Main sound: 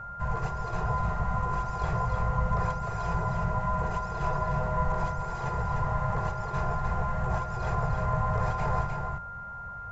slide rail